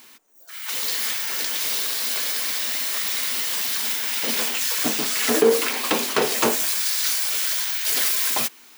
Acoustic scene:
kitchen